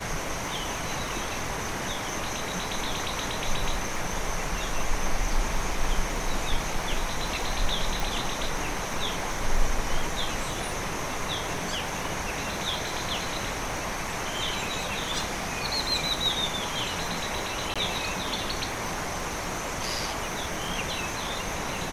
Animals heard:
African Bare-eyed Thrush, Spectacled Weaver